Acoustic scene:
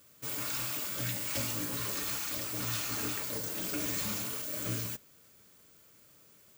kitchen